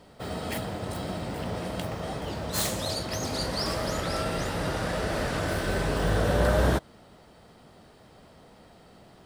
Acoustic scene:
residential area